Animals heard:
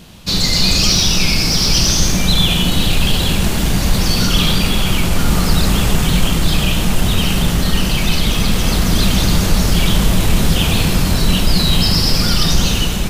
American Crow, American Robin, Black-throated Blue Warbler, Black-throated Green Warbler, Hermit Thrush, Ovenbird